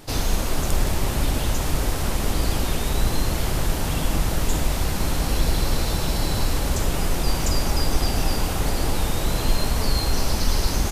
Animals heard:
Black-throated Blue Warbler, Eastern Wood pewee, Pine Warbler, Yellow-rumped Warbler